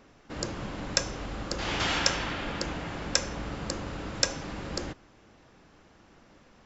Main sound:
valve